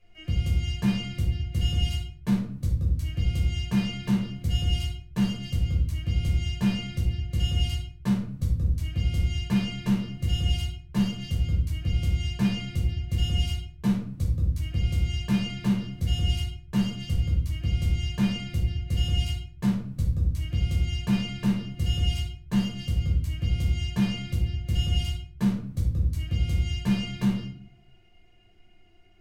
Jazzy Hip-Hop Instrumental Beat 2
My second hip hop jazz loop, plz check out my first loop too!
This was solely composed by myself and can be used for any purposes.
beats, Drum, Hop, horn, instrumental, jazz, Loop, Rap